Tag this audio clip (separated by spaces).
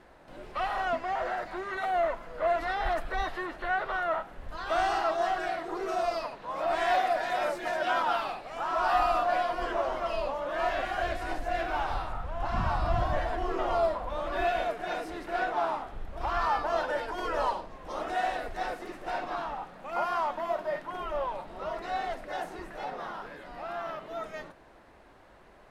manifestaci demonstration protest PAH